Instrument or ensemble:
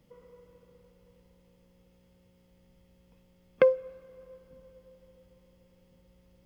electric guitar